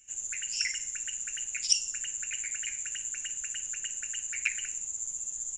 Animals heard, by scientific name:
Dendropsophus minutus, Leptodactylus podicipinus, Pithecopus azureus